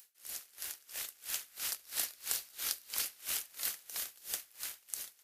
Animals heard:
Ovenbird